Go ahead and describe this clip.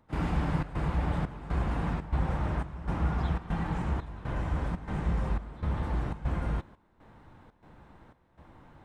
Nashville Streets
On-site recording of streets in downtown Nashville, TN.
ambience, city, field-recording